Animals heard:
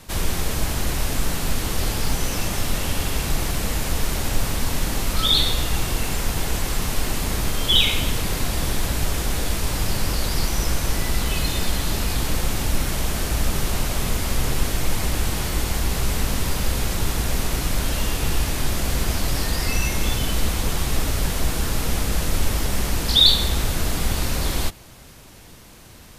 Blackburnian Warbler, Blue-headed Vireo, Hermit Thrush